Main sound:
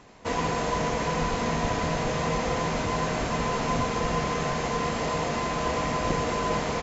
fan